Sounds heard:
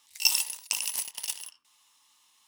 coin (dropping), glass, domestic sounds and home sounds